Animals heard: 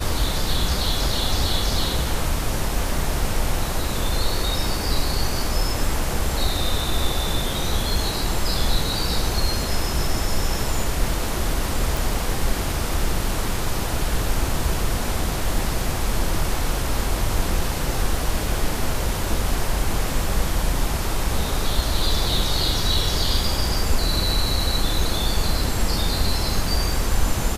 Ovenbird, Winter Wren